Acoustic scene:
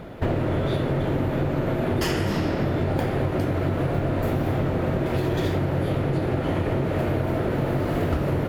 elevator